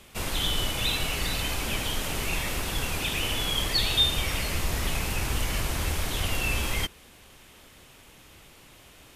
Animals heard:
American Robin, Hermit Thrush